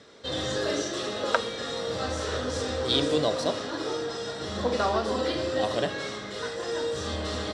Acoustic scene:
cafe